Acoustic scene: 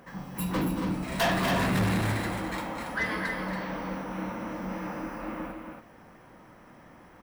elevator